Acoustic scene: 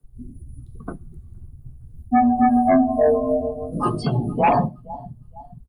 elevator